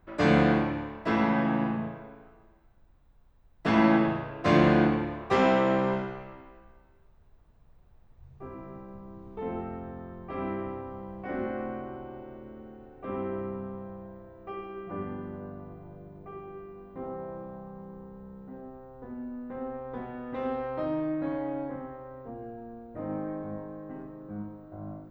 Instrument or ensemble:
solo piano